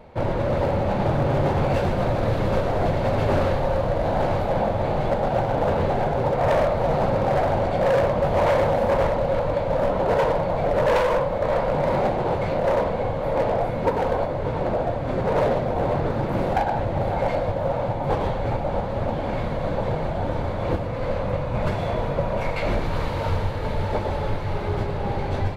Victoria Line - Journey Ambience 1